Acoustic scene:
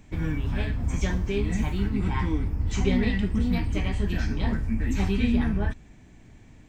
bus